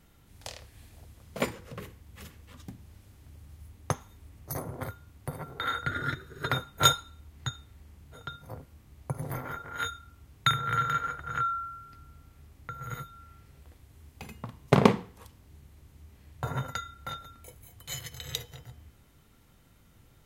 Three ceramic objects - a bowl, a bottle and a jug - clanking against each other, being handled and put down; At the end the bowl is scraped slightly and hit with a metalic object.
If what you seek is not amonst these sounds but you need ceramics, consider checking out my other sounds, i have a few more Pottery-clanking sounds there.